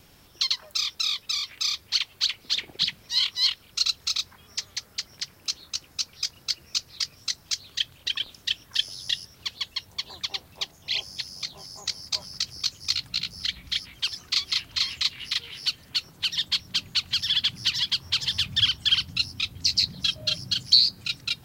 Song of a Reed Warbler (thanks Reinsamba), crystal clear and very close. The bird was two m away inside vegetation but I couldn't see him. In background, Greater Flamingo, insects, a very distant airplane. Recorded near Centro de Visitantes Jose Antonio Valverde (Donana, S Spain) using Sennheiser MKH60 + MKH30 into Shure FP24 and Edirol R09 recorder, decoded to mid/side stereo with Voxengo free VST plugin
birds, ambiance, donana, south-spain, nature, acrocephalus, field-recording, marsh